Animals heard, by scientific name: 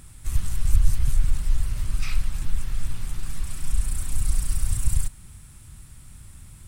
Tettigonia cantans